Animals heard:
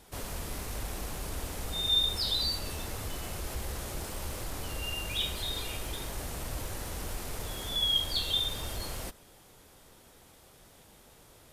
Hermit Thrush